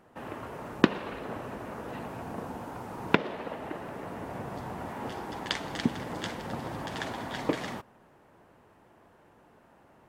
Fireworks exploding in a suburb on Bonfire Night 2014 (5th November).